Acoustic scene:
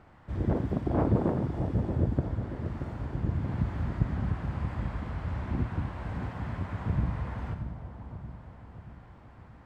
street